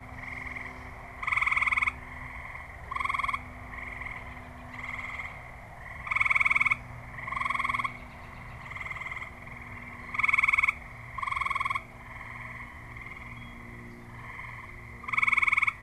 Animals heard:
American Robin